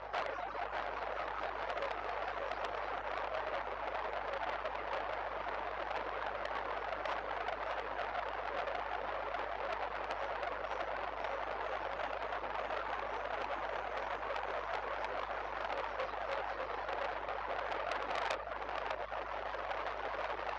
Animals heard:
Black-capped Tanager, Chestnut-capped Brushfinch